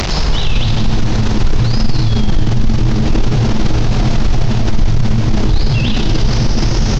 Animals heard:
Eastern Wood pewee, Northern Parula, Red-eyed Vireo